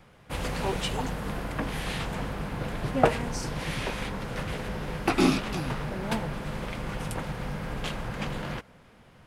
Boarding the Kings Cross London train at Doncaster station in Yorkshire, England.